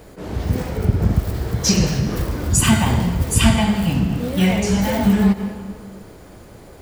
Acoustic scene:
subway station